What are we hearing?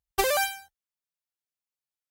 A retro reload video game sound effect.
game, reload, retro, video